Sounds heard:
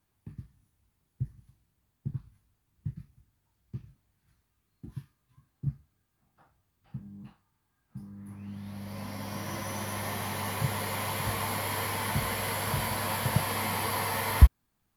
footsteps, vacuum cleaner